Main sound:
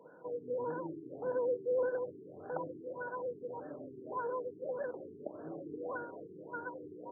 mosquito